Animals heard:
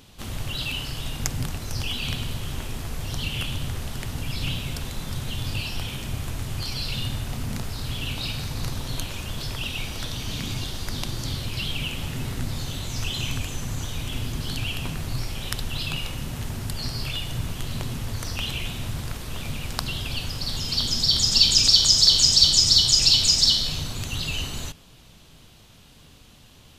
Black-and-white Warbler, Ovenbird, Red-eyed Vireo